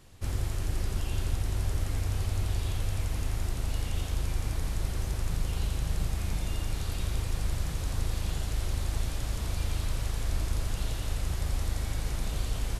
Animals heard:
Red-eyed Vireo